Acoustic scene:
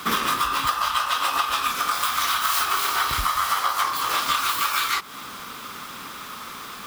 restroom